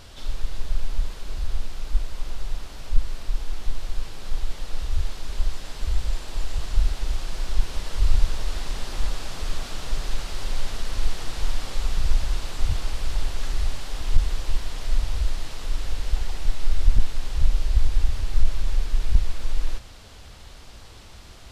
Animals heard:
Black-and-white Warbler